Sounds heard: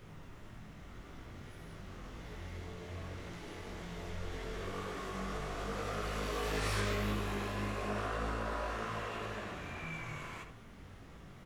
engine